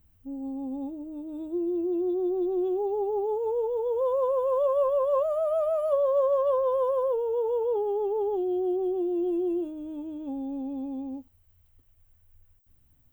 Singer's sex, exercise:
female, scales